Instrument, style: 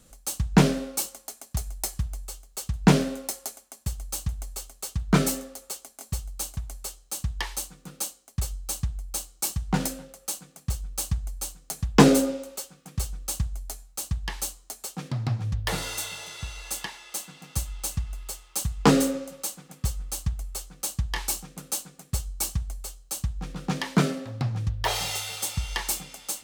drum kit, afrocuban